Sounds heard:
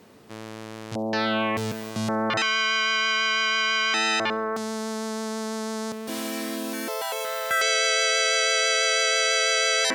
keyboard (musical), musical instrument, music